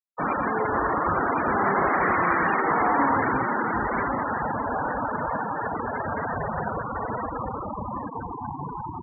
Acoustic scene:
street